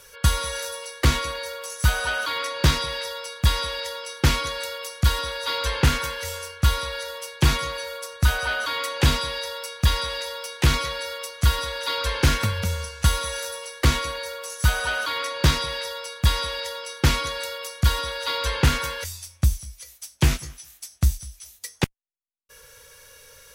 cool music made by me 6
this was made by me in garageband! on tue 18 2018 :D
rock, free, music, sound, cool